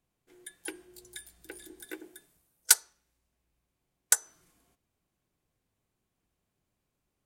Light switch fluorescent flickering electric bulb BANFF 190107
Fluorescent light fixture flickering on and off.
flicker, fluorescent, light, switch